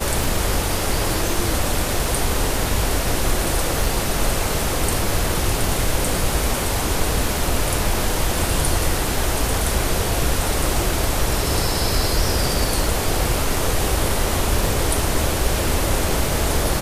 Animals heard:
Orange-crowned Warbler